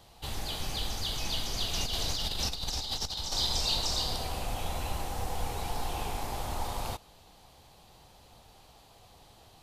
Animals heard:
American Robin, Ovenbird, Red-eyed Vireo